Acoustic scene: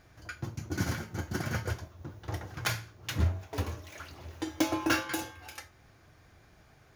kitchen